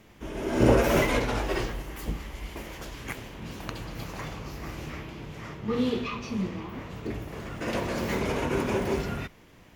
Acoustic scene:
elevator